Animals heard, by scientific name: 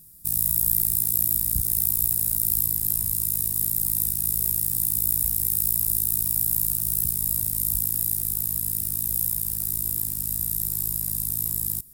Roeseliana roeselii